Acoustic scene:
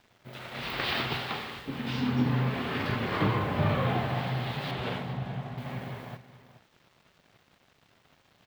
elevator